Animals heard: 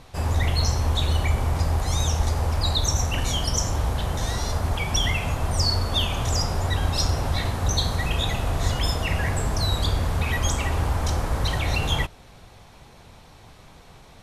Gray Catbird